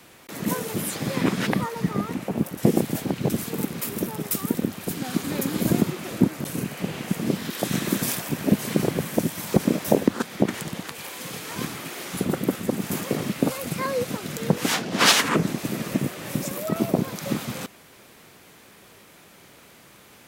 Mysounds gwaetoy sea and wind
Recordings made on a sound walk near Lake Geneva
nature, Switzerland, TCR